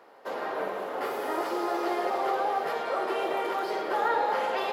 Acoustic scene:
crowded indoor